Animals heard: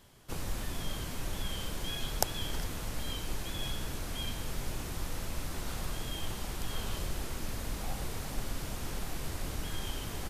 Blue Jay